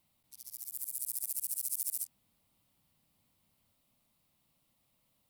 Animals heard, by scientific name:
Stenobothrus stigmaticus